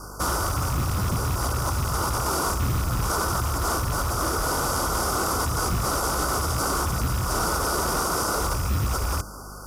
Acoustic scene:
park